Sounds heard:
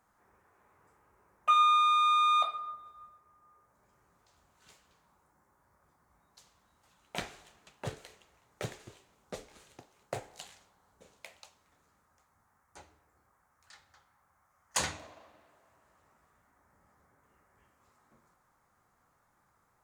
bell ringing, door open close, footsteps